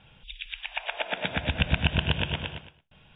An interesting processed noise.
artificial, bizarre, echo, effect, electric, electronic, freesampler, futuristic, fx, machine, noise, processed, random-sound, rhythm, rhythmic, sample, sci-fi, sound, sound-effect